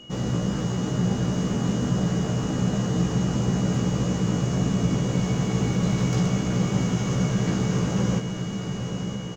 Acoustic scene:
subway